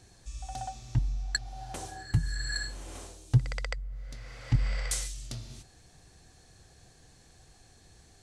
digi cow
Here is a short loop,made from a few of my synths and a few pots,spoons...